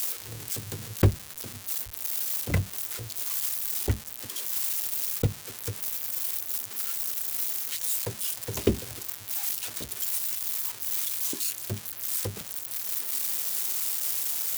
Footsteps-Stairs-Wooden-Hollow-01
This is the sound of someone walking/running up a short flight of wooden basement stairs.